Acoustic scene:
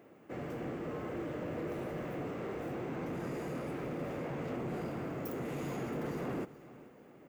subway